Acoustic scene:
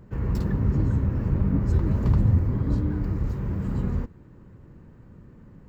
car